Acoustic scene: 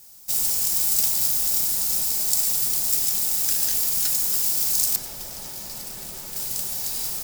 restaurant